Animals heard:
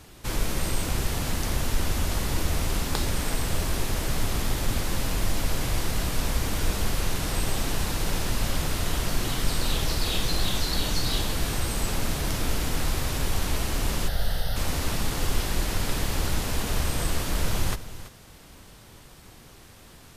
Ovenbird